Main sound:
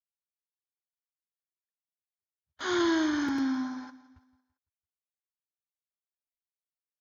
sigh